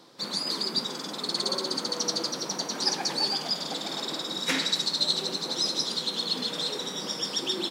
20160818 saluzzo.morning.02
Morning ambiance in a medium-sized Italian city (Saluzzo, Piemonte), including dog barkings, bird callings, bangs, traffic hum, wing flutterings. Recorded in downtown Saluzzo (Piamonte, N Italy), using PCM-M10 recorder with internal mics
Alpine-swift, ambiance, birds, city, Collared-dove, field-recording